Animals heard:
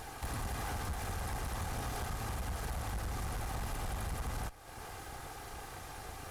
American Crow